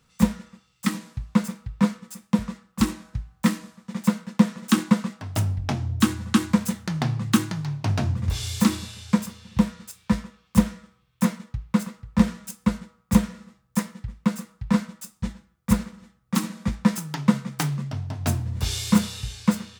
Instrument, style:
drum kit, neworleans